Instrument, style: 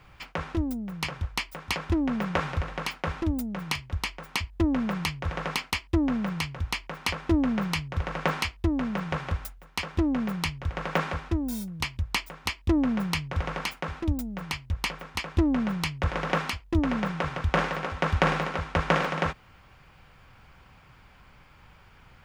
drum kit, latin